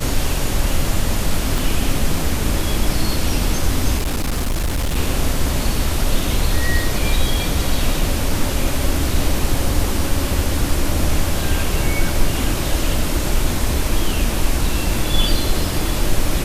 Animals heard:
Hermit Thrush, Ovenbird, Red-eyed Vireo